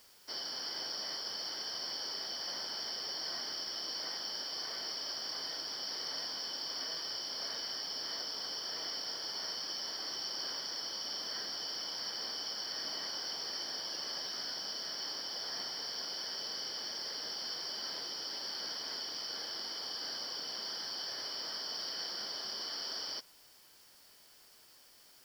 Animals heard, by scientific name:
Psaltoda moerens